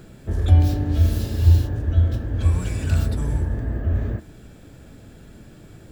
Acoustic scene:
car